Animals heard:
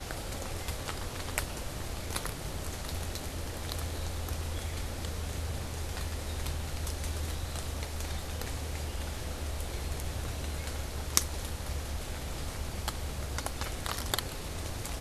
unidentified bird